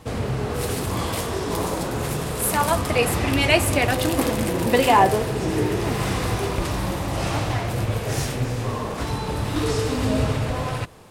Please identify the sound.
cinema corredor
Áudio do som ambiente de um corredor de acesso a sala de cinema, gravado pelo microfone "Tascam dr-40" para a disciplina de Captação e Edição de Áudio do curso Rádio, TV e Internet, Universidade Anhembi Morumbi. São Paulo-SP. Brasil.
sound, ambient, movie-theater, effect, ambience, soundscape